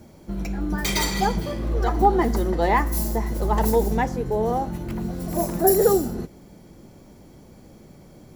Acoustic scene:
restaurant